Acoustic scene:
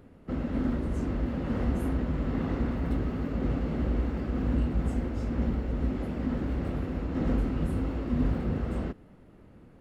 subway